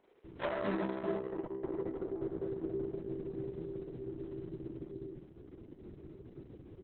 used TAB: 01023x(eBGDAE)